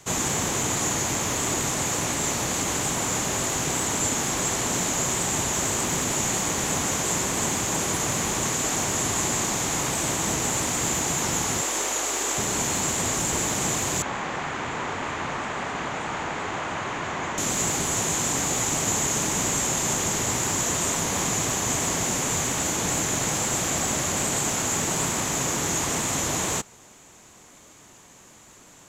Hundreds of thousands of birds flying into a cave in Chiang Mai at nightfall